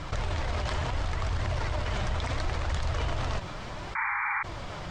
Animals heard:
Northern Cardinal